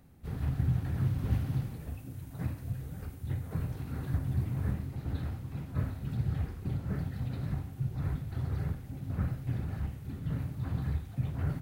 Captured by recording a dishwasher in operation. Gives a background beat to an ambient track. The sound of a constant beat as a mechanical machine operates and occasionally drones.
Factory, Industrial, Machine, Machinery, Mechanical